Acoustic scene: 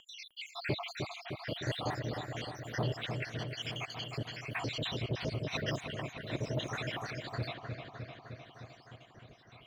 kitchen